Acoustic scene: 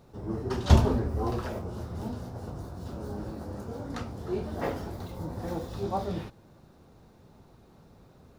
crowded indoor